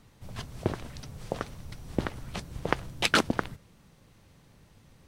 Footsteps - concrete - OD - A
Walking on concrete sidewalk - microphone just ahead of the feet - SonyMD (MZ-N707)
footsteps, walking